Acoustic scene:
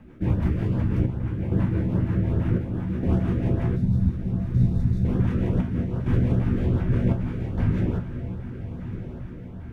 bus